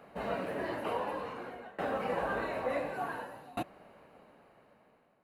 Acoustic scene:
cafe